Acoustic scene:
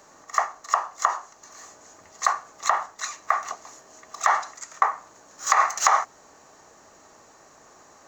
kitchen